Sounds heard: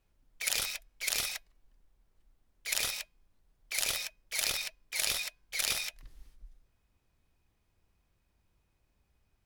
camera, mechanisms